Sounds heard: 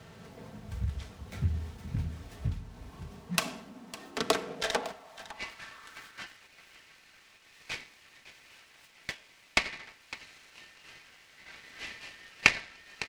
door open close, footsteps, light switch, wardrobe drawer open close, window open close